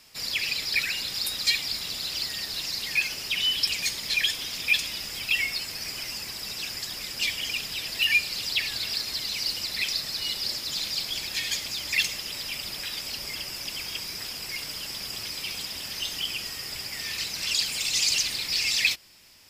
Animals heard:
Fork-tailed Drongo